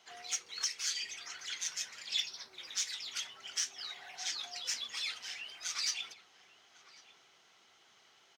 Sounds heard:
chirp and tweet, bird vocalization and bird call and bird song, bird, wild animals, animal